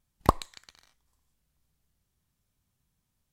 Spray paint Cap Off
Removing a spray paint cap, take 1
pop, paint